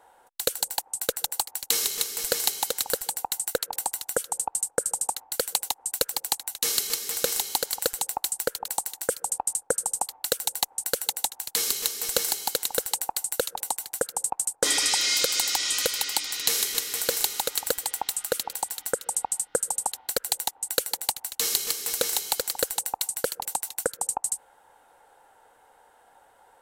It works with some Amplitude Effects and Modulations and at least the most sounds are layered with Delay and Eq. Created with Music Studio
Bacbeat, Bass, Drum, Glitchy, n